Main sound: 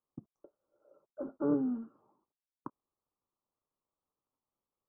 throat clearing